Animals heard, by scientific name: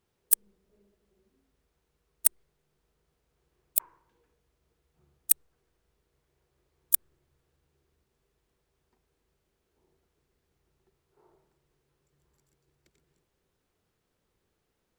Decticus albifrons